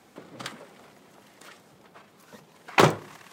Car door closing SFX that I used in a college project!
car, car-door-closing, door, vehicle